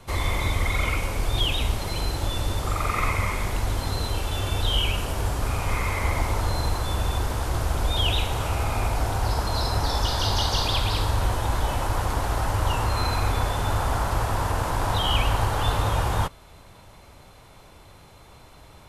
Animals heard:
Black-capped Chickadee, Northern Waterthrush, Yellow-throated Vireo